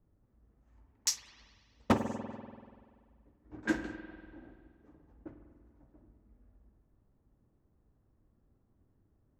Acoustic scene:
kitchen